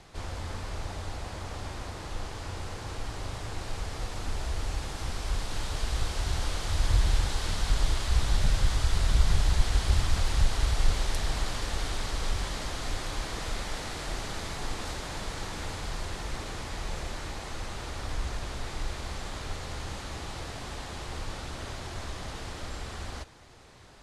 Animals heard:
Black-capped Chickadee